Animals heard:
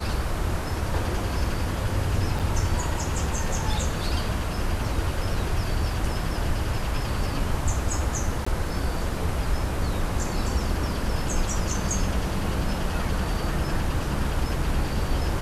Orange-fronted Parakeet, Rufous-capped Warbler